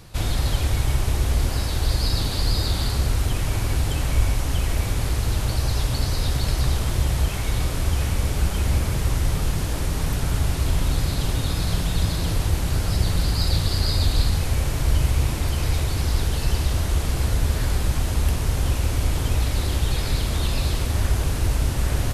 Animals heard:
Common Yellowthroat, unidentified bird